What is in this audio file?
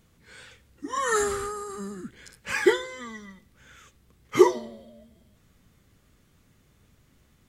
gasps effort
gasping like making effort or receiving a punch in the belly.
breath, breathing, effort, gasp, heavy